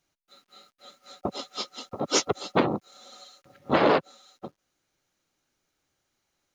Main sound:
sniff